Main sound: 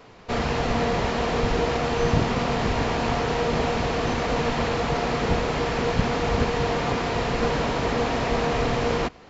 fan